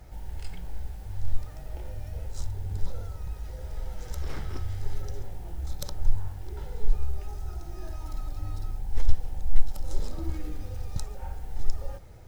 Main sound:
mosquito